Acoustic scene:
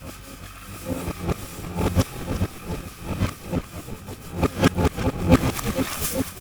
kitchen